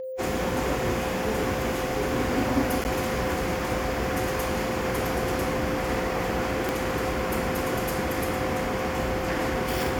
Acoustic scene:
subway station